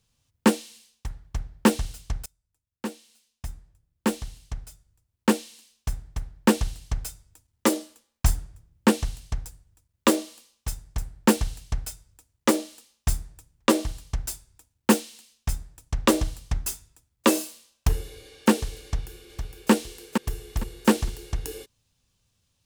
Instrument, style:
drum kit, funk